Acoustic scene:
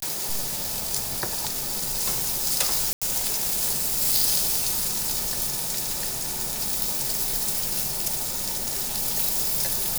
restaurant